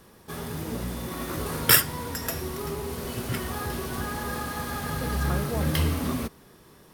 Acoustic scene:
restaurant